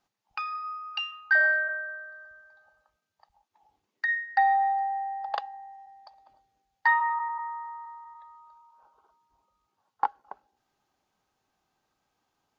ambient with micro contact
kaoos, contact, ambient, submarine, micro